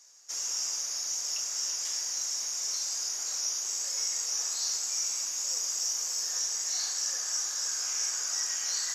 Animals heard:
Black-faced Antthrush, Hauxwell's Thrush, Mealy Parrot, Plumbeous Antbird